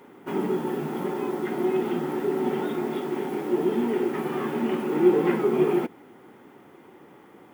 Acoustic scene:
park